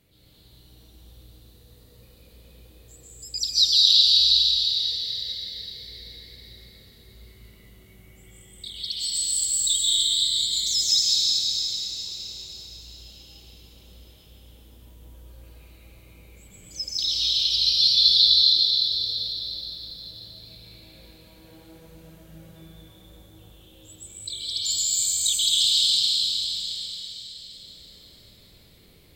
Punarinta, laulu / Robin, redbreast, clear song, singing late in the evening, some faint sounds in the bg (Erithacus rubecula)
Punarinnan kirkasta laulua myöhään illalla. Vaimeita ääniä taustalla. (Erithacus rubecula)
Paikka/Place: Suomi / Finland / Kitee, Kesälahti
Aika/Date: 15.05.2002
Resbreast, Linnut, Birds, Robin, Tehosteet, Suomi, Yle, Luonto, Soundfx, Nature, Punarinta, Linnunlaulu, Finland, Lintu, Finnish-Broadcasting-Company, Yleisradio, Bird, Field-recording, Birdsong